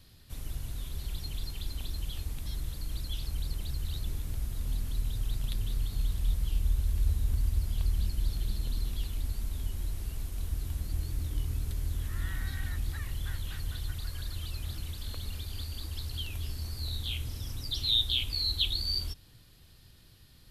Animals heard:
Erckel's Francolin, Eurasian Skylark, Hawaii Amakihi